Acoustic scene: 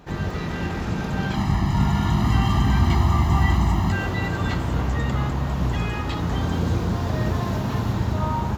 street